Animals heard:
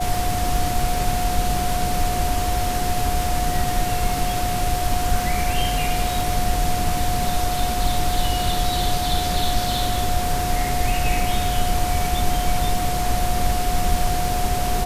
Hermit Thrush, Ovenbird, Swainson's Thrush